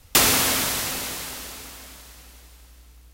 Fm Synth Tone 06